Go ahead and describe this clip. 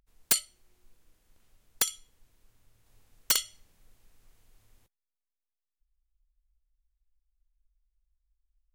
METLImpt Sai Weapon Foley Light, Strike
I recorded my Sai to get a variety of metal impacts, tones, rings, clangs and scrapes.